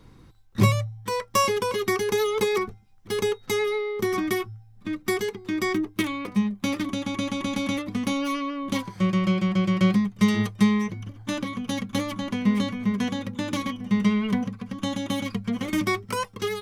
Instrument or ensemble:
acoustic guitar